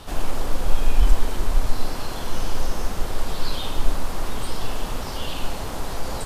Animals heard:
Black-and-white Warbler, Black-throated Blue Warbler, Red-eyed Vireo